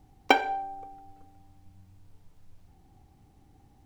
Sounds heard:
bowed string instrument, musical instrument, music